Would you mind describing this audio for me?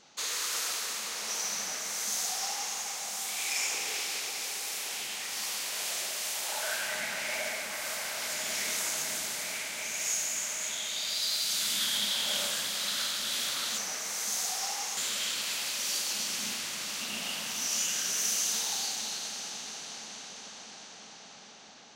This sample is part of the "Space Drone 1" sample pack. 5 minutes of pure ambient space drone. Busy space lake.